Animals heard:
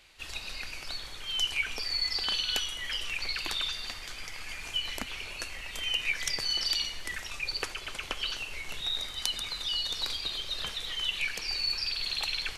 Apapane, Hawaii Akepa, Omao, Warbling White-eye